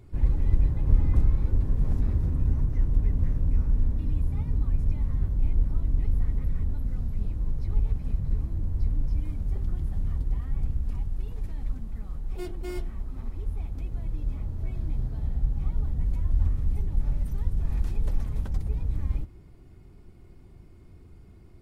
Bangkok Taxi Ride
Random recording of riding in a taxi in Bangkok.
bangkok, city, thailand